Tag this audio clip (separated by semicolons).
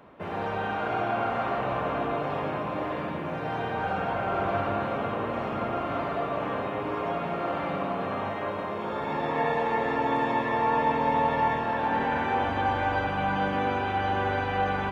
canterbury; cathedral; choir; church; congregation; hymn; large; organ; space